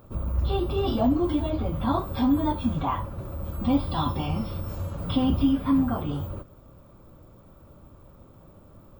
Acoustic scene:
bus